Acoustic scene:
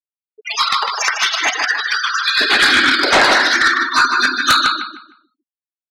restroom